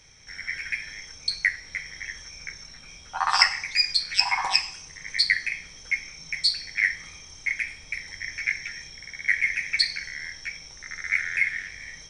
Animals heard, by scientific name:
Dendropsophus minutus, Dendropsophus nanus, Phyllomedusa sauvagii, Pithecopus azureus